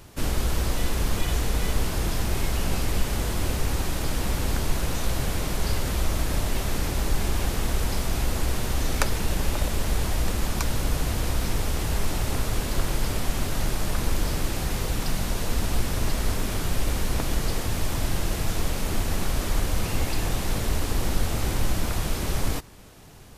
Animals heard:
Red-breasted Nuthatch